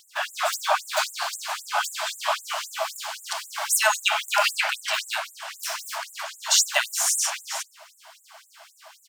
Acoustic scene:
restaurant